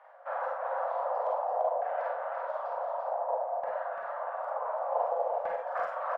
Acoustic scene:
bus